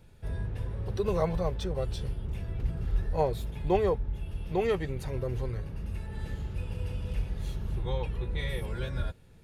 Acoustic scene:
car